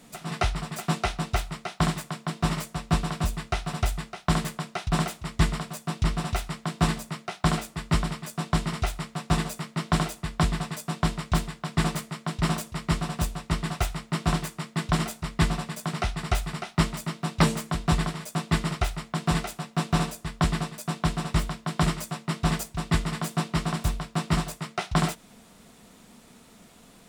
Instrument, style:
drum kit, latin